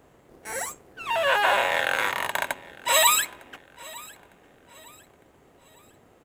chair squeak
made by moving the seat of a chair